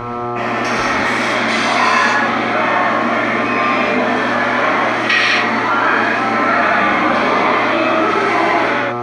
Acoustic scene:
cafe